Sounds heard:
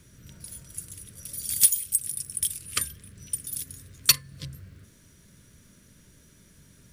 keys jangling, domestic sounds and home sounds